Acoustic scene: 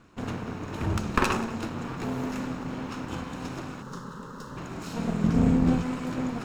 restaurant